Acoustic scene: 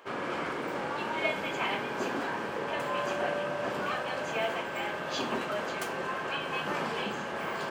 subway